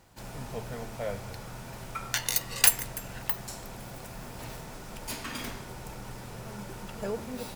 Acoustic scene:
restaurant